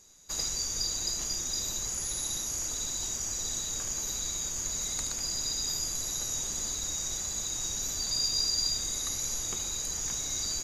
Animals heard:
Hauxwell's Thrush